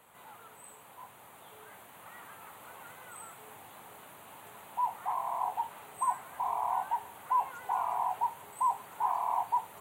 Bird Sounds of Knysna
Early morning bird calls, Knysna forest, featuring the turtle dove on solo, the Hadeda on horns, the sunbird on backing vocals, and a choir of nameless others
Recorded in Knysna forest, South Africa, using a Behringer C1 mic with Audiobox sound card interface. Light compression, amplification and EQ on Studio One software.
bird, bird-calls, birds, bird-sounds, forest, nature, nature-sounds, turtle-dove